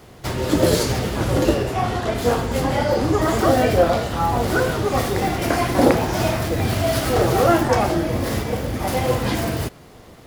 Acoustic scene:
crowded indoor